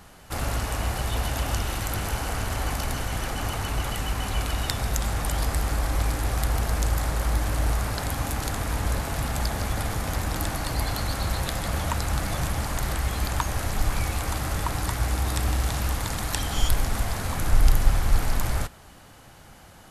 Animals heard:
Common Grackle, Northern Flicker, Red-winged Blackbird